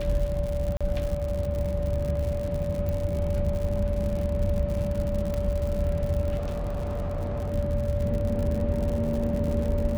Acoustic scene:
bus